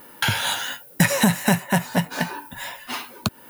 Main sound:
laughter